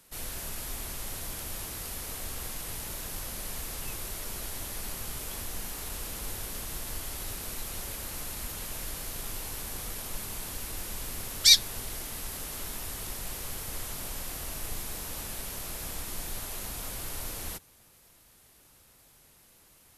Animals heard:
Hawaii Amakihi